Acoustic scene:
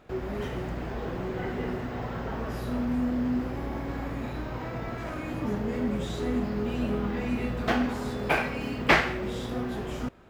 cafe